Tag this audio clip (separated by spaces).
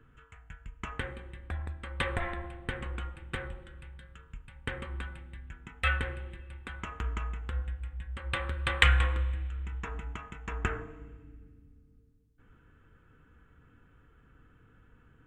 aluminium cans drum hit percussion